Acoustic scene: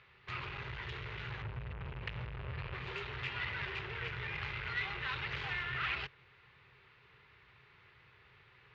residential area